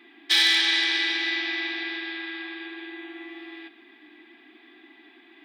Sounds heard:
crash cymbal, cymbal, percussion, musical instrument, music